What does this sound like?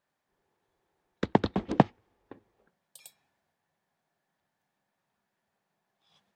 cartoon running
i was looking for a cartoon novelty running effect and i just couldn't find one so i made one myself.
cartoon, free, running, royalty, cartoon-running